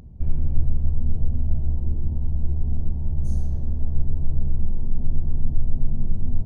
drops & drone,sfx
a recording of water-drops & mechanical ventilation with added reverberation effect.
KM201-> ULN-2-> DSP